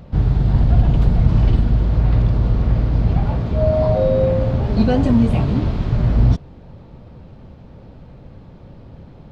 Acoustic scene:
bus